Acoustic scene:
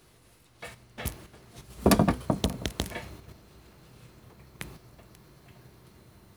kitchen